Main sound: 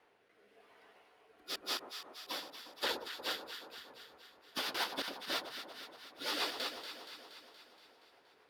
sniff